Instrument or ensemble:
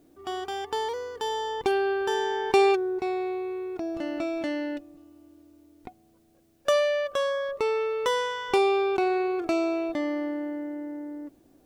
acoustic guitar